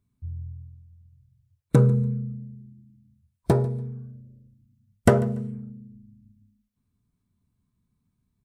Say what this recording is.
empty bottle one-shots
Me playing on a big plastic bottle for water coolers with hands, single hits.
Recorded by Sony Xperia C5305.
percs, percussion, bottle, plastic